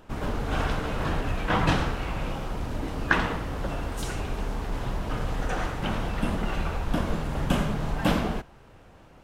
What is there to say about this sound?
This is the sound of a small construction site for a new small apartment.
microphone: Superlux ECM-999
audio interface: Native Instruments Audio Kontrol 1